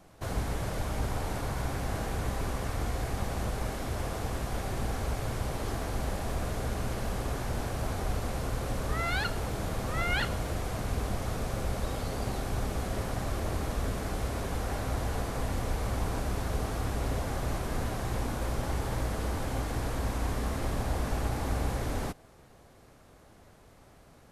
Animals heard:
Wood Duck